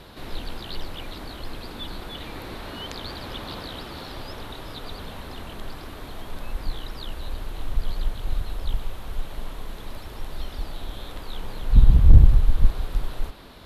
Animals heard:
Eurasian Skylark